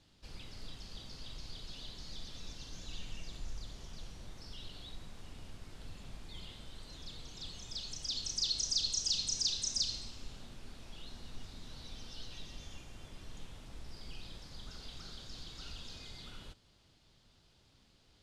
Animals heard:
American Crow, Black-and-white Warbler, Black-throated Blue Warbler, Ovenbird, Red-eyed Vireo, Veery, Wood Thrush